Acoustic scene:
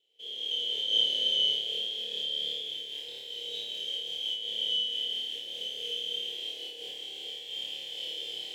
kitchen